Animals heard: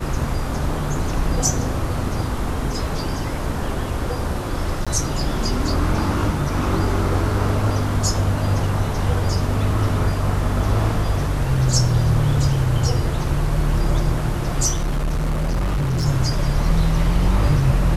Rufous-capped Warbler